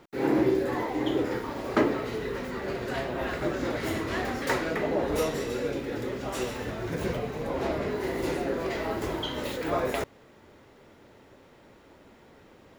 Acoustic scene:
crowded indoor